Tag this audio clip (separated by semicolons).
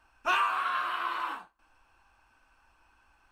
afraid; cry; fear; fearful; fearing; frightened; frightful; horror; panic; panicking; scared; scream; terror; yell